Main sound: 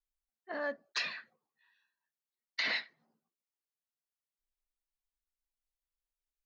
sneeze